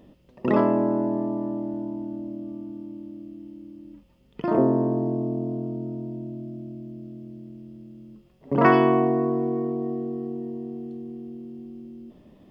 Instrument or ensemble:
electric guitar